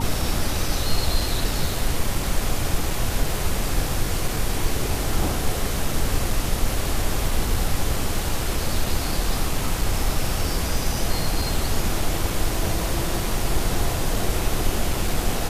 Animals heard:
Black-throated Green Warbler, Ovenbird